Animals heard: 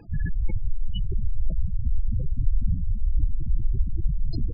Hermit Thrush